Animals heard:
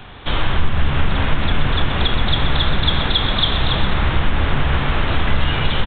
Ovenbird